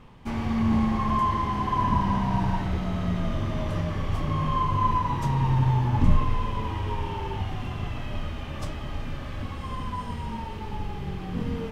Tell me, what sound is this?
train-ride-edited-one-station
Birmingham New Street to Five Ways station on the London Midland commuter train.
H2 Zoom front mic on seat pointing up to catch ambient sound, wind shield.
field-recordings, street-sounds, uk